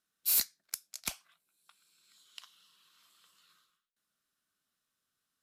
Clean recordings of opening cans of Coke recorded with a 5th-gen iPod touch.